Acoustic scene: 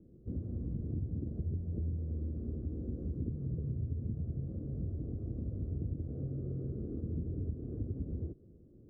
street